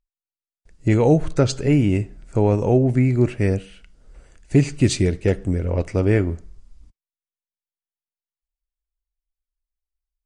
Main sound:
speech